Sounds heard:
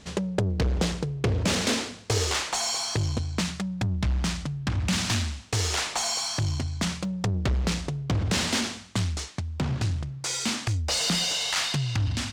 drum kit, percussion, musical instrument, music